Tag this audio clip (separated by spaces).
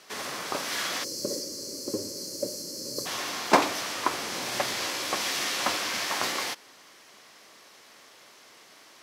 berlin car cars conveyor device escalator metro moving s-bahn staircase subway transport transportation urban